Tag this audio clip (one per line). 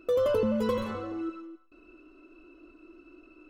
alert
cell